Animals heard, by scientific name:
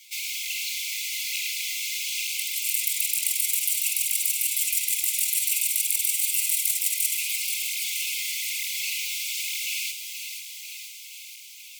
Conocephalus fuscus